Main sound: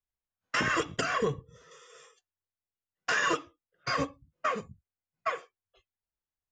cough